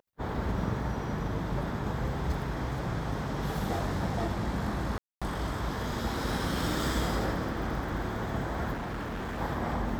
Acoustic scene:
street